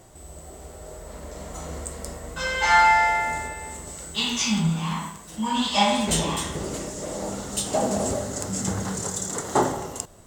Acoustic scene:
elevator